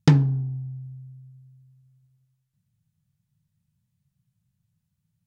X-Act heavy metal drum kit==========================Drum kit: Tama RockstarSnare: Mapex mapleCymbals: ZildjianAll were recorded in studio with a Sennheiser e835 microphone plugged into a Roland Juno-G synthesizer. Cymbals need some 15kHz EQ increase because of the dynamic microphone's treble roll-off. Each of the Battery's cells can accept stacked multi-samples, and the kit can be played through an electronic drum kit through MIDI.